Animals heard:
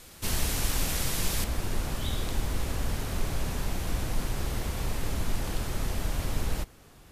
Blue-headed Vireo